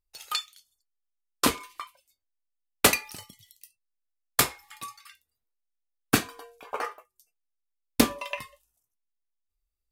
Foley Impact Smash Tiles Stereo
Impact/Smash of Tiles (x6).
Gears: Tascam DR05
smash, destroy, ceramic, ground, tiles, crush, impact, dropping, shatter, destruction, drop, tile, breaking, break, crash